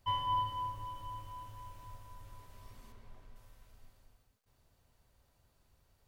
multisample pack of a collection piano toy from the 50's (MICHELSONNE)
toy, michelsonne, collection, piano